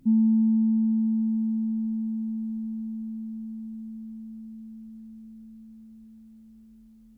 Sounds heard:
mallet percussion, percussion, musical instrument, music